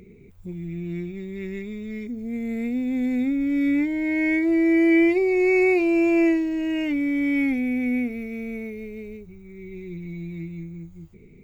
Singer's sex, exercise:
male, scales